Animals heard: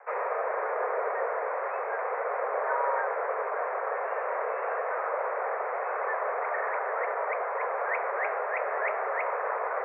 Canada Goose, Northern Cardinal